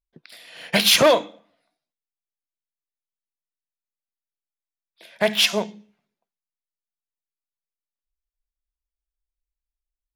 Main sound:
sneeze